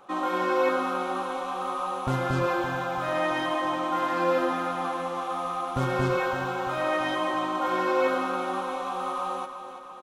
Mystery Loop #1
Mystery loop made in FL Studio.
2019.
movie, strings, mystery, soundtrack, church, choir, series, loop, game, sadness, sad, abandoned, synth, thriller, tragedy, cinematic, beat, orchestral, intro, film, dramatic, background, piano